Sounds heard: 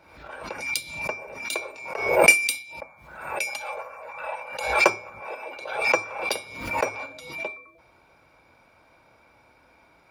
cutlery dishes, phone ringing